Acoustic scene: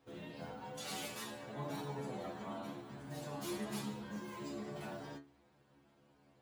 crowded indoor